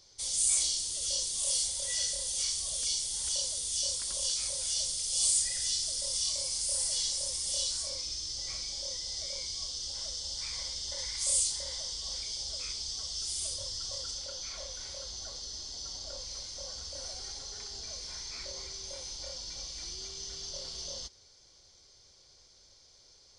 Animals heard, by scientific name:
Boana albopunctata, Boana lundii, Physalaemus cuvieri